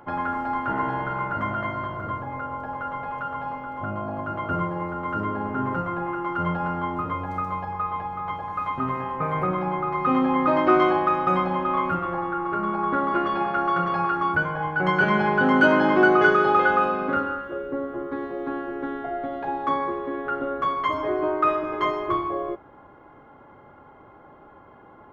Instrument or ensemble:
solo piano